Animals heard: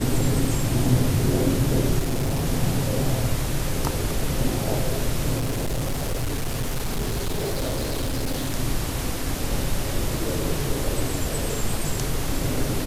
Blackburnian Warbler, Ovenbird